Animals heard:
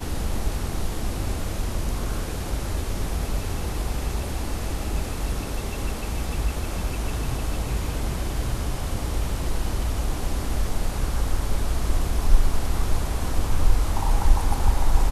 Yellow-bellied Sapsucker